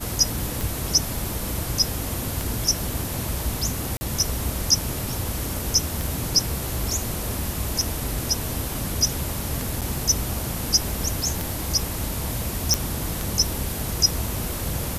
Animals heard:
White-crowned Sparrow